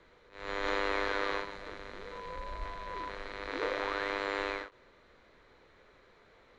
radio frequency tuning noises